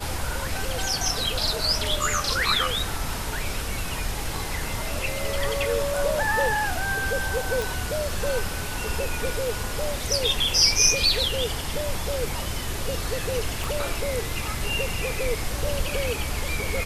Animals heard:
Blue-naped Mousebird, Brimstone Canary, Red-eyed Dove